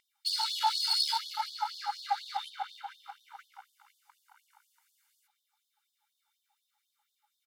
alien soundscape/ multisamples
alien, space-ships, sf